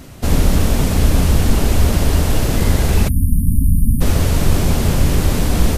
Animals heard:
Swainson's Thrush